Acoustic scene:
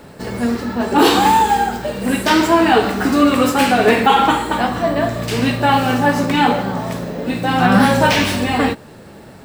cafe